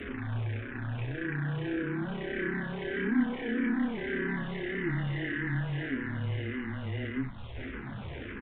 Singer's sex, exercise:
male, arpeggios